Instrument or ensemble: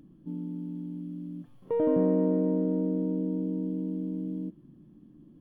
electric guitar